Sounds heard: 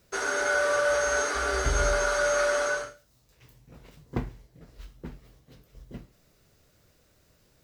footsteps, vacuum cleaner